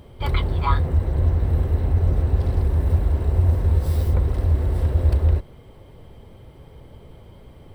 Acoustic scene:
car